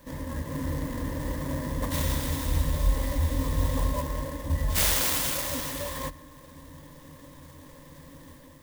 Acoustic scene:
subway